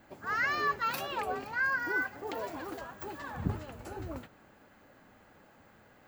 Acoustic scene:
residential area